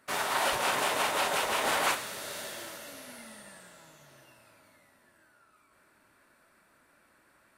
Hand Dryer 9 (hand movement)
Recording of a Hand-dryer. Recorded with a Zoom H5. Part of a pack
Bathroom, Hand, Dryer, Vacuum